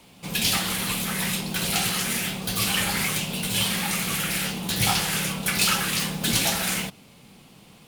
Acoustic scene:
restroom